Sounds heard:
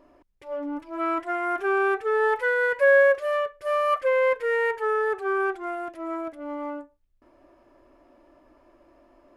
wind instrument and woodwind instrument, musical instrument, music